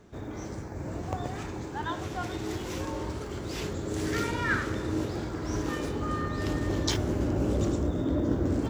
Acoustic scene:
park